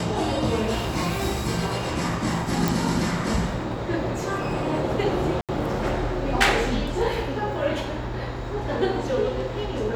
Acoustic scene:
cafe